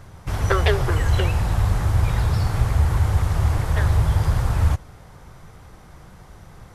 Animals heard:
unidentified bird